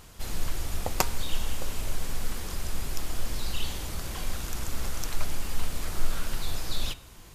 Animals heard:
Ovenbird, Red-eyed Vireo